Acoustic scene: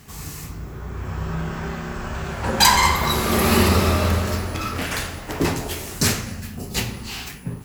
elevator